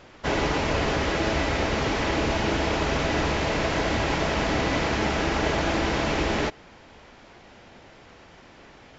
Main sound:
fan